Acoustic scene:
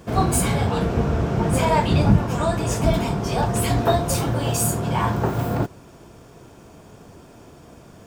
subway station